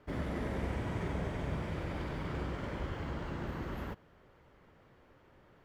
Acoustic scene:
street